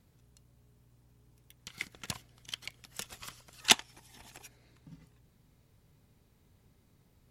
cassette open
Unwrapping a shrink wrapped cassette.
packaging, cellophane, unwrapping, plastic, crinkle, cassette